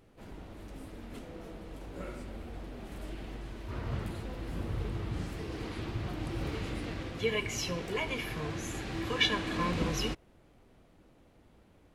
Parisian Metro
It was on the line 1 at Nation
station, underground